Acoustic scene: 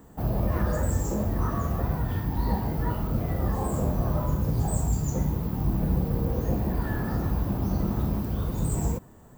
residential area